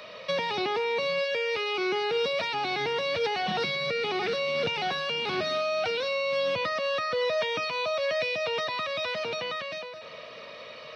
guitar tapping riff
A short guitar-tapping riff based on a melody by Edvard Grieg.
Electric-guitar, finger-tapping, Grieg